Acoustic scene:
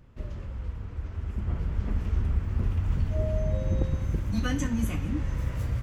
bus